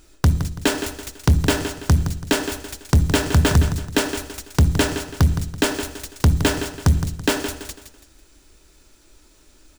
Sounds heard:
drum kit, percussion, musical instrument, music